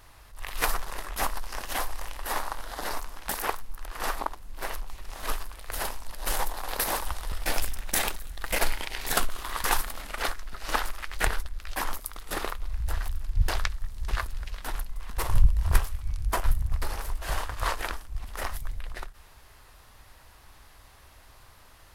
Footsteps, Stones, A
Raw audio of footsteps on a stone-filled driveway.
An example of how you might credit is by putting this in the description/credits:
The sound was recorded using a "H1 Zoom recorder" on 24th April 2016.